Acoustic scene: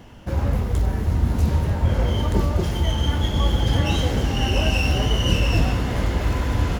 subway station